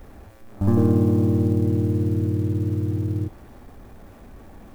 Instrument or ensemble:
electric guitar